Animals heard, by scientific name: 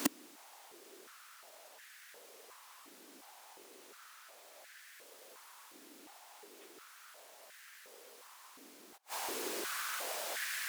Chorthippus eisentrauti